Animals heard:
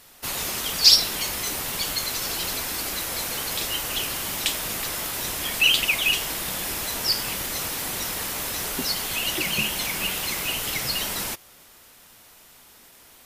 African Paradise-Flycatcher, Common Bulbul